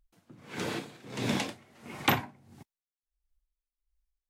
Closet Door (sliding and hitting)
Sliding door closing
close, closet, closing, door, slide